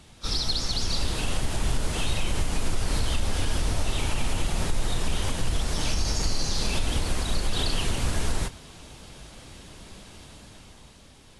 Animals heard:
Chestnut-sided Warbler, Mourning Warbler, Red-eyed Vireo